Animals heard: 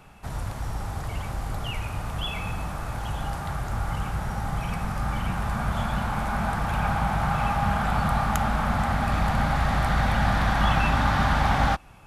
American Robin